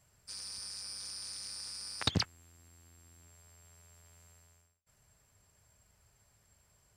Radio Noise & Blip
some "natural" and due to hardware used radio interferences